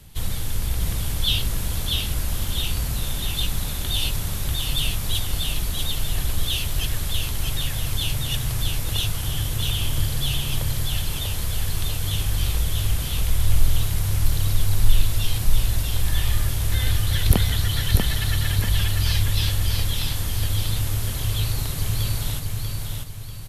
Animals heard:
Erckel's Francolin, Hawaii Amakihi